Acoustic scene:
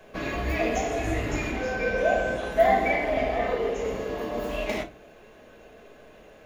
subway station